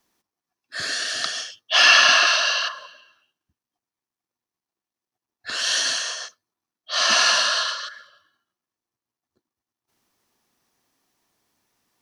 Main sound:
sigh